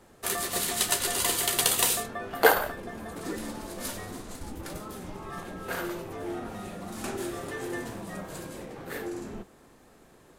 Bruit-2-Casino
À l'intérieur du Casino de Granville
Inside the Granvile's casino
casino, machine-a-sous, slot-machine